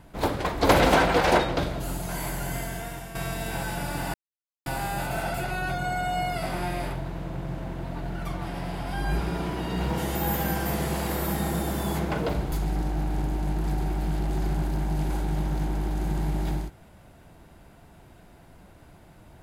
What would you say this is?
creaking mini excavator
creaking sound of an excavator fixing a street in the old the center of genova near Casa Paganini.